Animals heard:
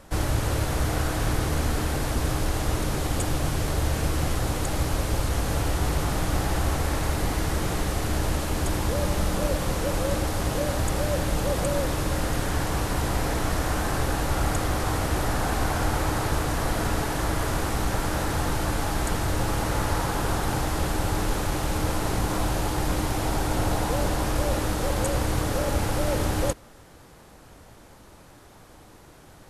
Barred Owl